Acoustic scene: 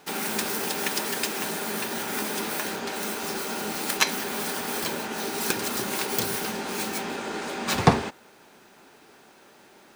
kitchen